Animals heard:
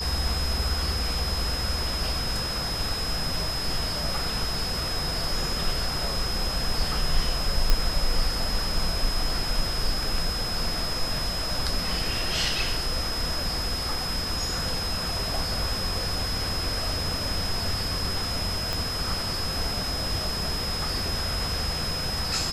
Squirrel Cuckoo